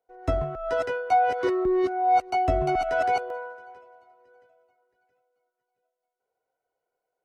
Long Journey Ahead
U Have a long trip ahead for you type sound!
Deep, Far, Walk